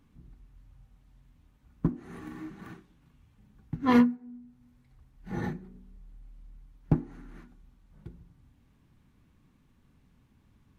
The sound of table when pushed or moved from its place.